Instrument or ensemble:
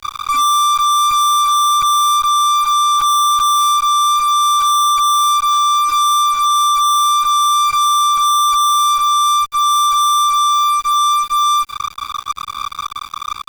wine glasses